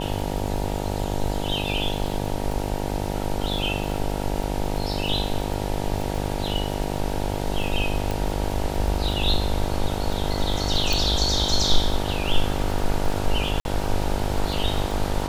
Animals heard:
Black-and-white Warbler, Blue Jay, Ovenbird, Red-eyed Vireo